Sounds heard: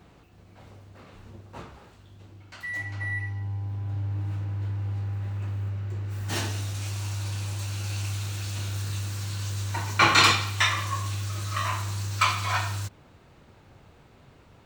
cutlery dishes, footsteps, microwave, running water